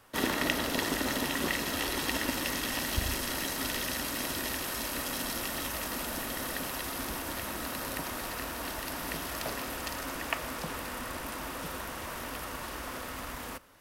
Boiling water in a water boiler, including automatic switch-off.
Recorded with Zoom H1 (internal mics).